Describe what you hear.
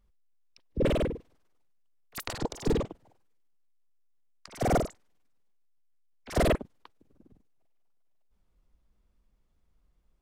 alien sound
alien random sound funny